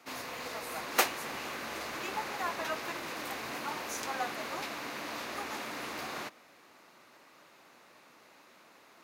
Stereo binaural recording of a subway ride in Toronto, Ontario, Canada.
binaural, bus, field, field-recording, public, recording, toronto, transit, ttc